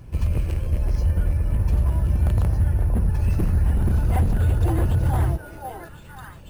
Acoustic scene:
car